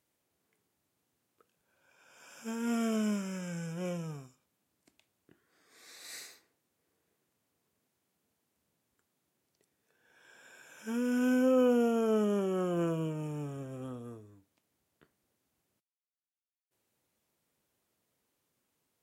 Male yawning using a Zoom H6 with an XY mic and a foam screen and tripod in a controlled bedroom with tiled floors. Recorded standing in front of the recorder. Recorded for a school project for a SFX library.